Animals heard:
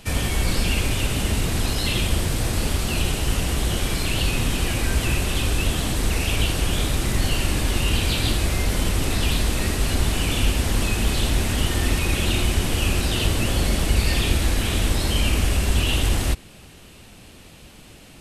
Red-eyed Vireo, Wood Thrush